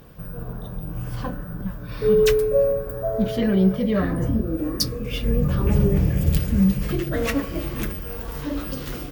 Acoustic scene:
elevator